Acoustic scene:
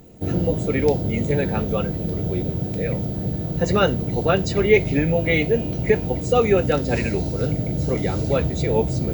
car